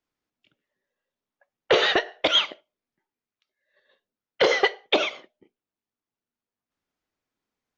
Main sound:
cough